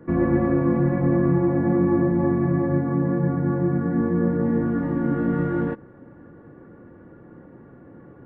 O SPACE PAD 2ec
Strange ethereal sounds, like a sci-fi background. A combination of synth sounds. Part of my Atmospheres and Soundscapes 2 pack which consists of sounds designed for use in music projects or as backgrounds intros and soundscapes for film and games.
electronic, atmosphere, noise, processed, ambience, synth, electro, dark, cinematic, sci-fi